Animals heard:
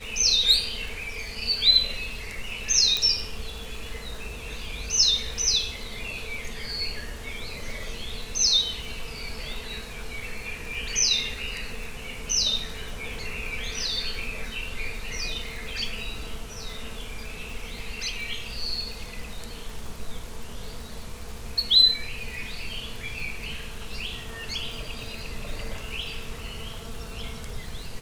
Apapane, Red-billed Leiothrix, Warbling White-eye